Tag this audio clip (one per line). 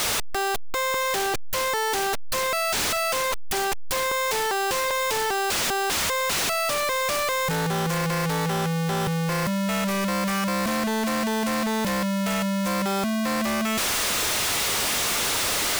Pixel
Loop
Music